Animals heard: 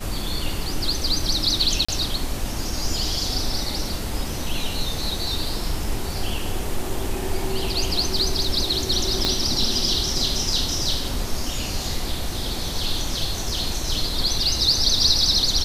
Black-throated Blue Warbler, Chestnut-sided Warbler, Northern Parula, Ovenbird, Red-eyed Vireo